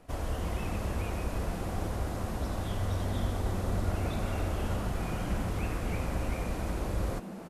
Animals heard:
unidentified bird